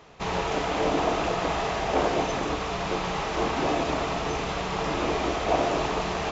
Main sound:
pump